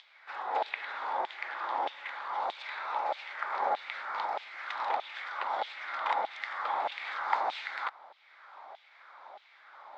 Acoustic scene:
park